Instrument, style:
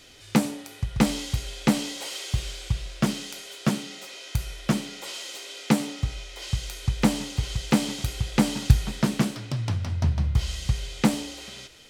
drum kit, rock